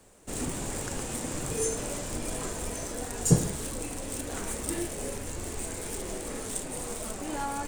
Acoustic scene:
crowded indoor